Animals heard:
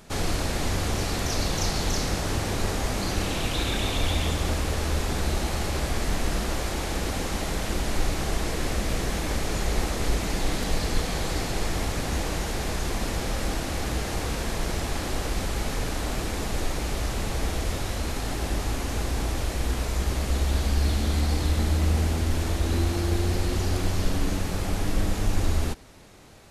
Common Yellowthroat, House Wren, Ovenbird